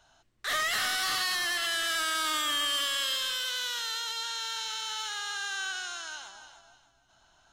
moan9 ECHO
a base moan of a woman with echo for erie and horror effect
moan, haunted, erie, moaning, horror, woman